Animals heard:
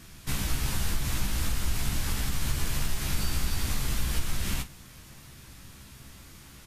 Black-throated Green Warbler